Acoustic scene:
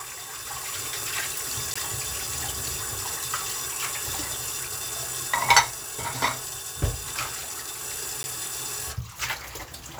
kitchen